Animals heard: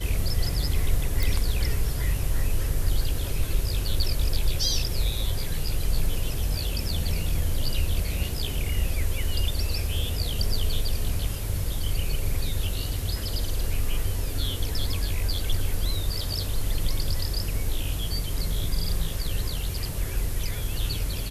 Erckel's Francolin, Eurasian Skylark, Hawaii Amakihi